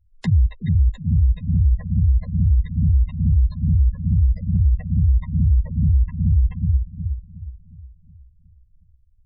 Another Kick Loop made in FL.